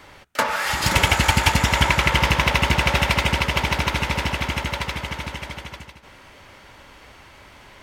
A lawn tractor starting up